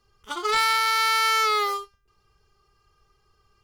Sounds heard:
harmonica, musical instrument, music